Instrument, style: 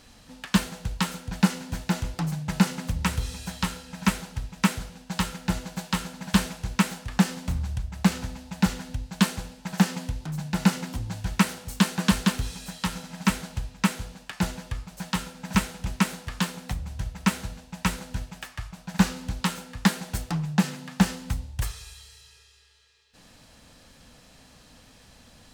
drum kit, neworleans